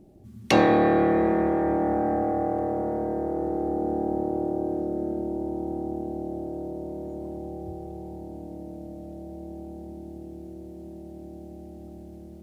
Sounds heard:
piano, keyboard (musical), musical instrument, music